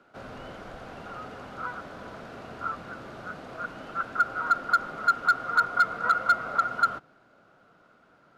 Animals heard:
Canada Goose